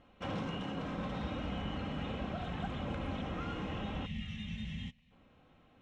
India, Streets of Bangalore City. You hear the usual Indian traffic with buses, cars, tuktuks, pedestrians, some voices, and sometimes wind noise.